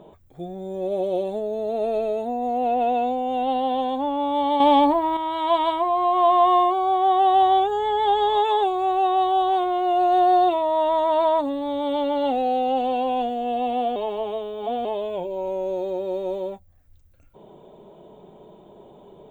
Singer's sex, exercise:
male, scales